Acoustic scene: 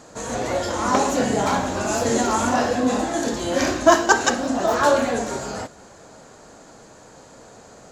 crowded indoor